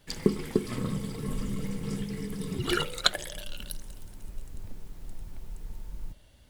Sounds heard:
sink (filling or washing), domestic sounds and home sounds